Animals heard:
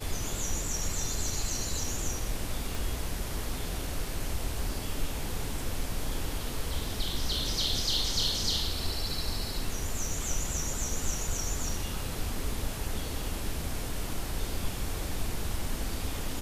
Black-and-white Warbler, Ovenbird, Pine Warbler